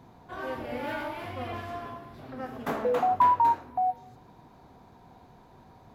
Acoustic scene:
cafe